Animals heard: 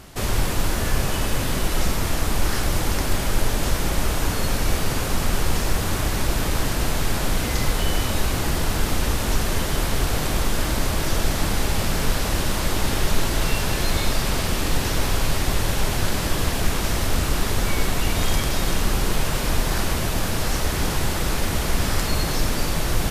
American Crow, Hermit Thrush